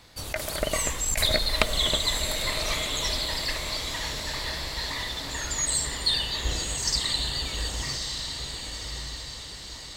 Sound of birds in march at St Albans City.